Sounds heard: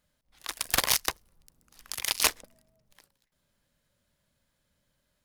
crushing